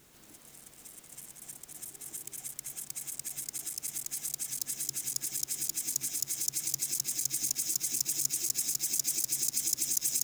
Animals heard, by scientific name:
Chorthippus apricarius